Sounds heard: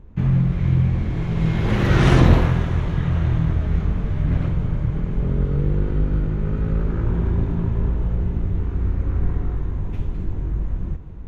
engine